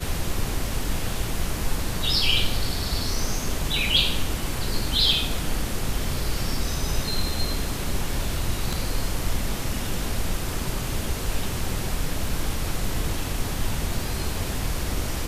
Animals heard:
Black-throated Blue Warbler, Black-throated Green Warbler, Red-eyed Vireo